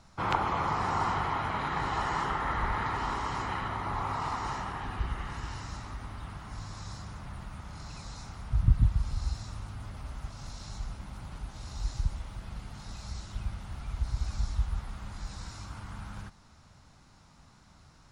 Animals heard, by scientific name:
Neotibicen robinsonianus